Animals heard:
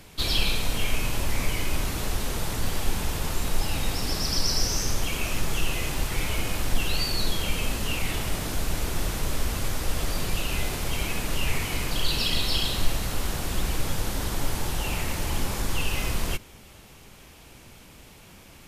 American Robin, Black-throated Blue Warbler, Eastern Wood pewee, Mourning Warbler, Veery